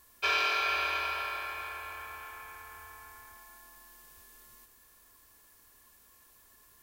prac - ride bell loud
drums, percussion, cymbal